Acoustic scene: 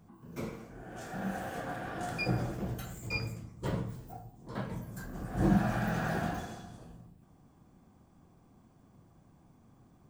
elevator